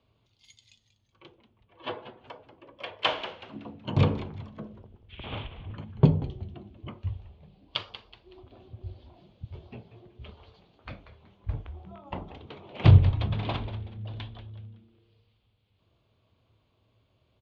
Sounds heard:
door open close, footsteps, keychain, light switch, window open close